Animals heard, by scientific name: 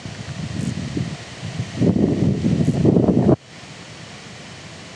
Chorthippus brunneus